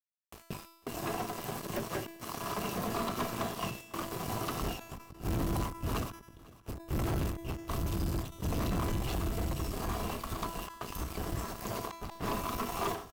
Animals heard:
Kikuyu White-eye